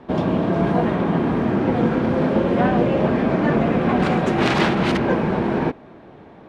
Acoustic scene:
subway